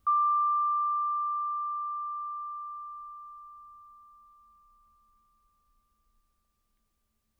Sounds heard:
mallet percussion, percussion, musical instrument, music